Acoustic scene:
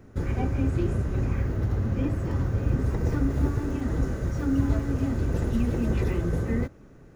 subway